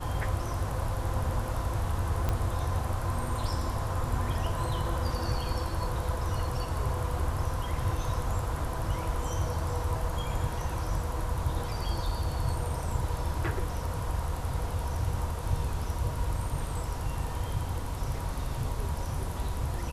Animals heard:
Gray Catbird, Red-winged Blackbird